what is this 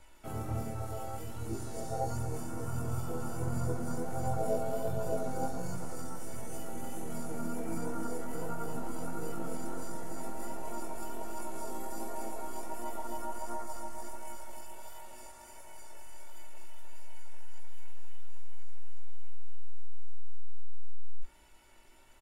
far 2 imeasurable
Follow the sound and you come at the beginning of the universe.
Made with Grain Science app, edited with WavePad.